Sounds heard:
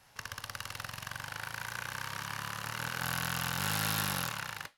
tools